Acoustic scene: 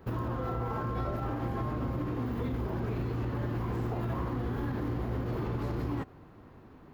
subway station